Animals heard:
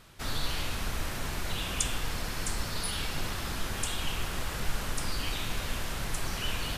Eastern Chipmunk, Pine Warbler, Red-eyed Vireo